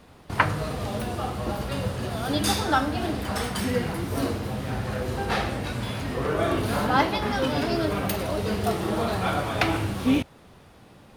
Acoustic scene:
restaurant